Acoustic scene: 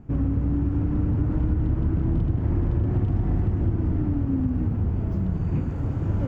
bus